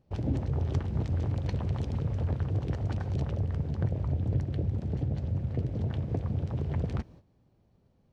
Lava loop
Heavy boiling, bubbling Lava.
Recorded using a heavy concoction of corn syrup, flour, and water over a gas stove.
boiling, cave, hot, Lava, bubbling, boil, fire